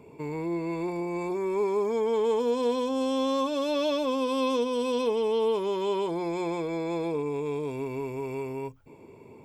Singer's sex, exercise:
male, scales